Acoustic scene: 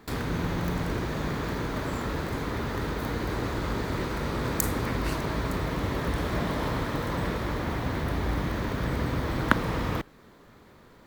residential area